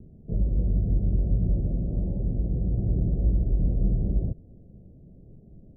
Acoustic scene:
car